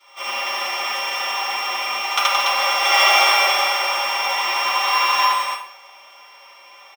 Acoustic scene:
elevator